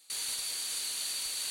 A Casio CZ-101, abused to produce interesting sounding sounds and noises